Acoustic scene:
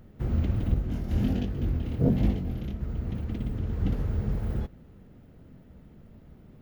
bus